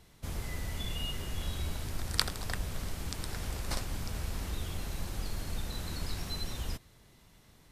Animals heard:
Hermit Thrush, Winter Wren